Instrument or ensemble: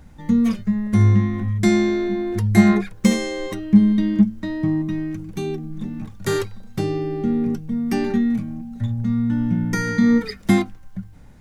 acoustic guitar